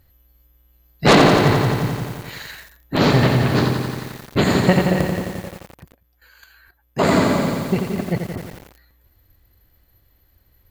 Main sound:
laughter